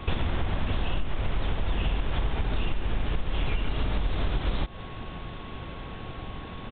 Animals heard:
Chestnut-sided Warbler, Magnolia Warbler, Mourning Warbler, Red-eyed Vireo